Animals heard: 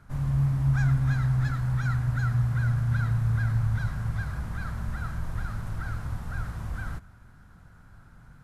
American Crow